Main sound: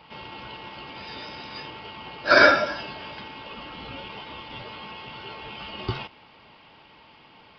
sigh